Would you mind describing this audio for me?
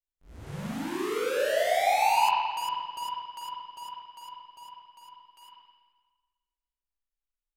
WARNING!beam square+
WARNING!!! LOUD!!! Square buildup/rise made in Audacity with various effects applied. From a few years ago.
Layered, Loud, Rise, Square